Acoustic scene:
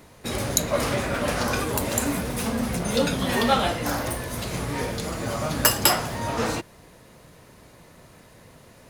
crowded indoor